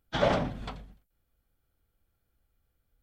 jolt, launches y
launches, y